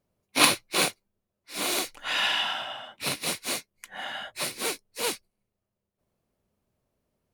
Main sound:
sniff